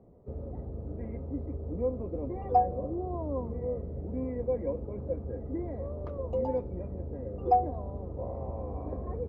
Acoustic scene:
car